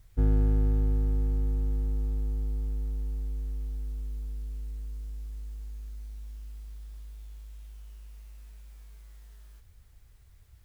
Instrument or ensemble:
fm piano